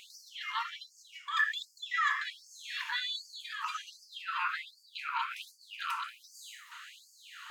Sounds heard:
laughter, human voice